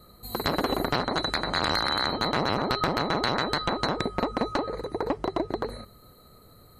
cukraus dangtelis stoja2
metal lid spinning on various surfaces, hit by other objects
spin, metal, lid